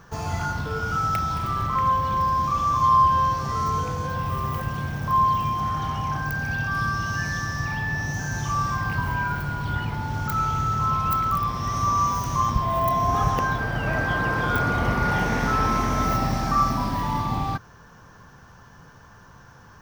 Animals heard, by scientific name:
Magicicada cassini